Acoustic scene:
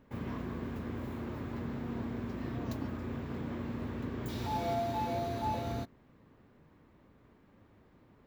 subway